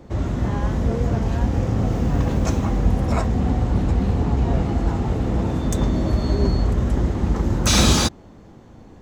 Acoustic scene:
subway